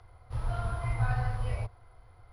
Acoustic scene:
elevator